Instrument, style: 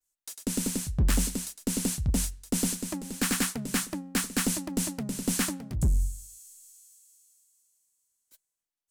drum kit, hiphop